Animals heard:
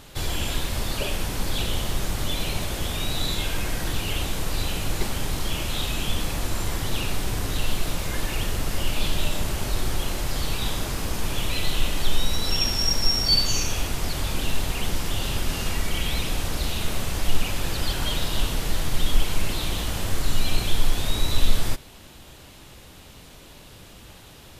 Black-throated Green Warbler, Cedar Waxwing, Eastern Wood pewee, Red-eyed Vireo, Wood Thrush